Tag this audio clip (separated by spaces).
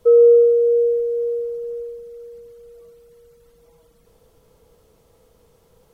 fishbowl ring